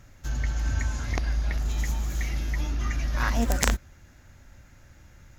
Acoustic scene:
car